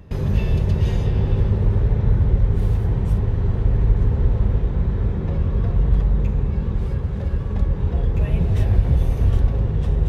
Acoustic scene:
car